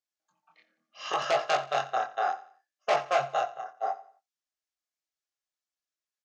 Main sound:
laughter